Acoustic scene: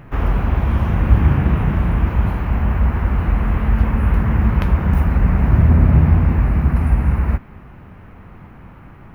residential area